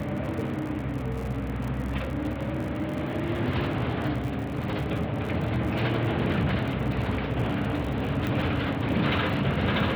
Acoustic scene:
bus